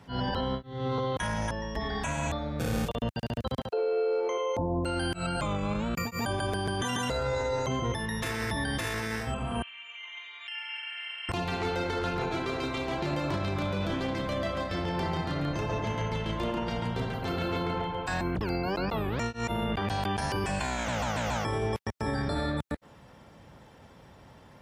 We Wish You a Merry Christmas Remix